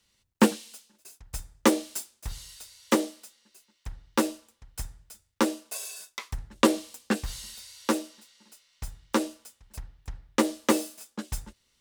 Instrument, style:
drum kit, soul